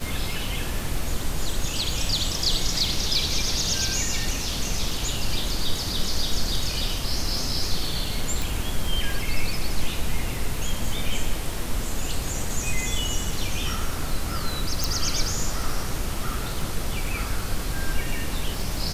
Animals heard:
American Crow, Black-and-white Warbler, Black-throated Blue Warbler, Chestnut-sided Warbler, Mourning Warbler, Ovenbird, Rose-breasted Grosbeak, Wood Thrush